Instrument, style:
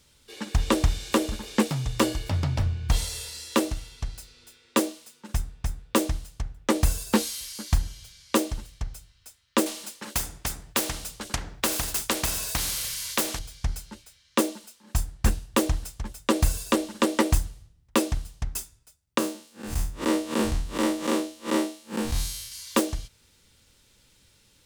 drum kit, funk